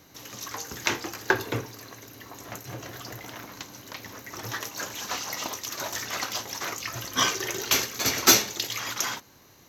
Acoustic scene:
kitchen